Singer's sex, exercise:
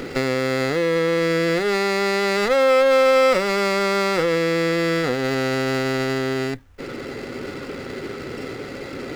male, arpeggios